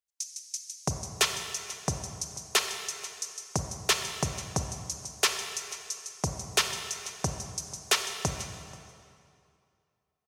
Hip-hop drum loop at 179bpm